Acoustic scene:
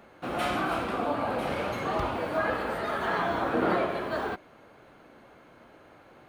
crowded indoor